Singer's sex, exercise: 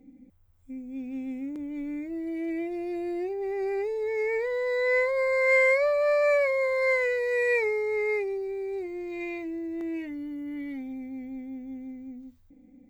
male, scales